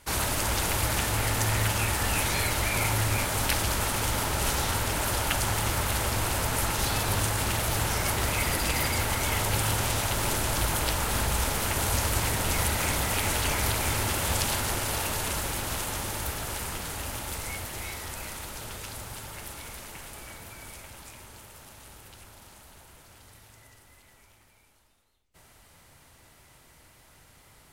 Rainy forest ambience sound
1 rain line + 4 forest sound line
rain recorded by Blue spark mic and Zoom sound card
plugin (reverb, saturn, EQ)